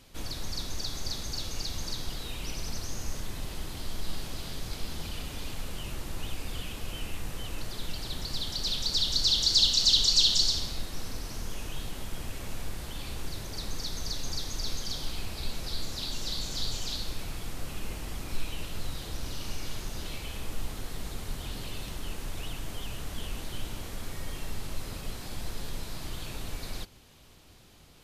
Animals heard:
American Robin, Black-throated Blue Warbler, Ovenbird, Red-eyed Vireo, Scarlet Tanager, Wood Thrush